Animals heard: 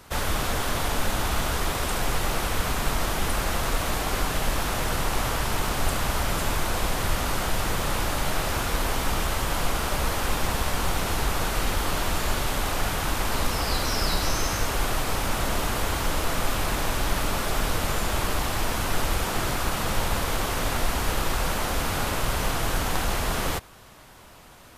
Black-throated Blue Warbler